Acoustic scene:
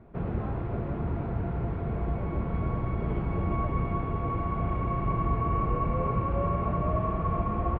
subway